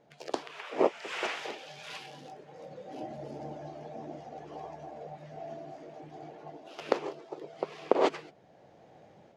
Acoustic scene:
elevator